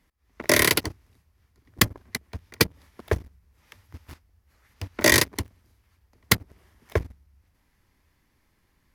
05 Renault duster hand Brake
Sound of Renault Duster handbrake inside car
handbrake, renault, duster